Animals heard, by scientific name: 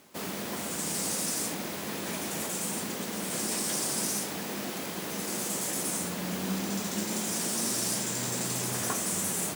Chorthippus mollis